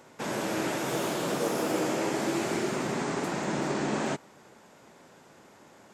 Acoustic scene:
street